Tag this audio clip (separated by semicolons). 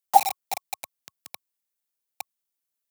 ice; field-recording; cold; winter; lake; chill; skid; crack